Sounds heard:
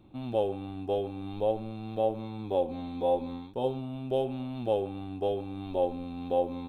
singing, human voice